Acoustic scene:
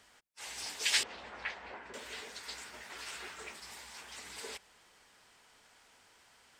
restroom